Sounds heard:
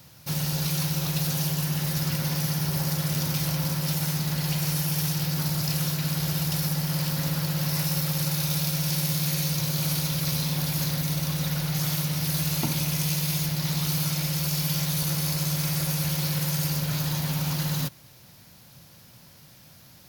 microwave, running water